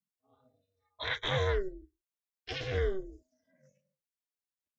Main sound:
throat clearing